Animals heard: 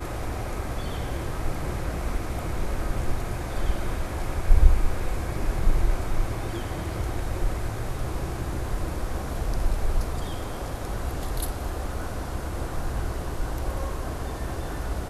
Northern Flicker